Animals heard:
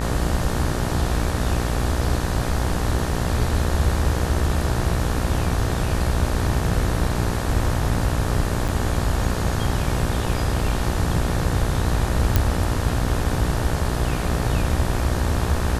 Tufted Titmouse